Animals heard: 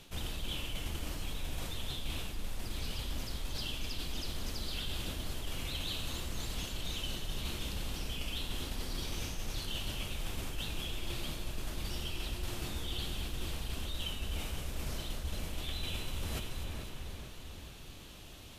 Black-and-white Warbler, Black-throated Blue Warbler, Ovenbird, Red-eyed Vireo